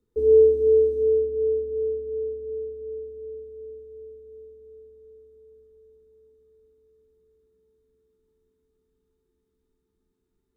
Sansula 05 A' 01 [RAW]
Nine raw and dirty samples of my lovely Hokema Sansula.
Probably used the Rode NT5 microphone.
Recorded in an untreated room..
Captured straight into NI's Maschine.
Enjoy!!!
acoustic, single-note, simple, one-shot, thumb-piano, percussion, sample-pack, tines, sampling, metal, raw, mbira, sansula, note, tine, recording, sample, kalimba